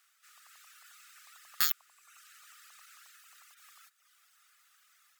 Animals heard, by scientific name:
Poecilimon zimmeri